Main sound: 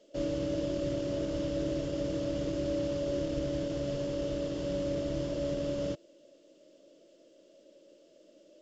fan